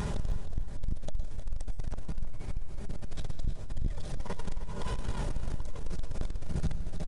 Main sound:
mosquito